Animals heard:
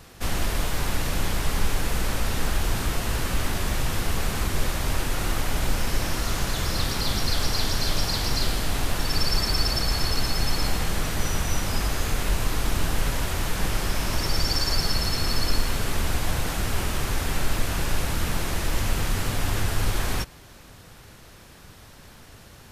Black-throated Green Warbler, Dark-eyed Junco, Ovenbird